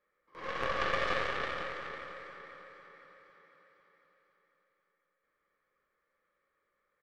Monster Sigh in Cave
A monster breathing in a cave. Recorded and edited with Audacity.